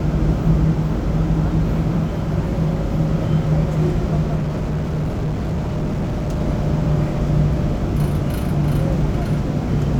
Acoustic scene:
subway